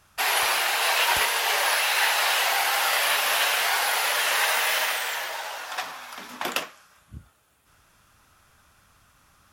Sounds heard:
vacuum cleaner